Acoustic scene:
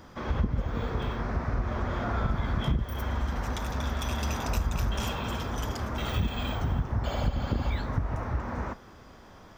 residential area